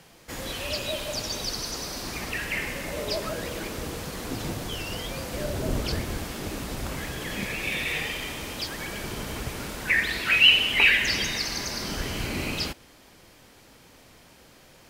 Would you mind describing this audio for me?
CAÑON AVES OMAN
A Wadi in the region of Dhofar, Oman, filled with trees and birds of all kinds. (Mono 48-24; Rode NTG-2 Shotgun Mic/PMD 660 Marantz Portable Recorder.)
magoproduction, oman, ambience, bird-singing, dhofar